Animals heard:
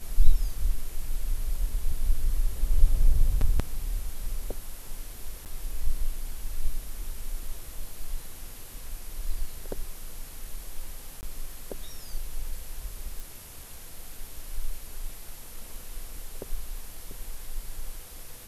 Hawaii Amakihi